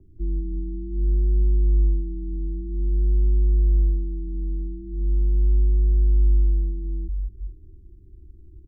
Long stereo sine wave intended as a bell pad created with Cool Edit. File name indicates pitch/octave.
pad, synth